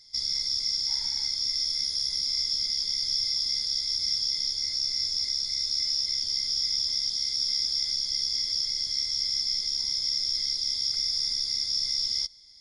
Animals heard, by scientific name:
Boana albopunctata